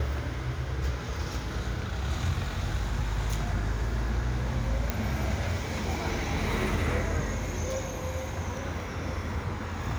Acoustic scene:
street